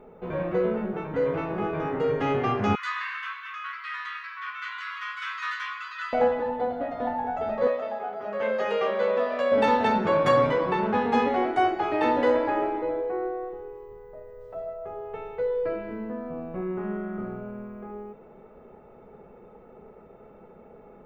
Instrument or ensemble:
solo piano